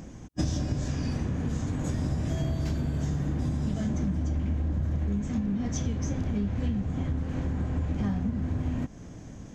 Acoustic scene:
bus